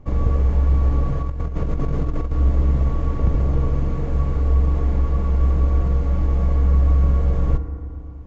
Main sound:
fan